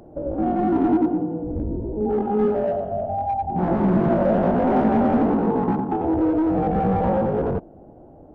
This is a weird noise I created for no logical reason. Made with Audacity sound editor by applying an unreasonable number of effects to the sound of me making noises (whistling, I think).